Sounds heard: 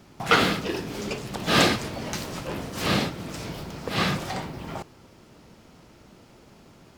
livestock and farm animals and working animals, animal